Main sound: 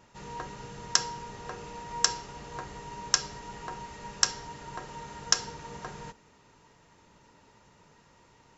valve